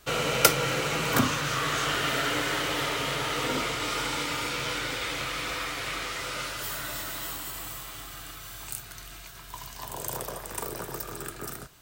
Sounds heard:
running water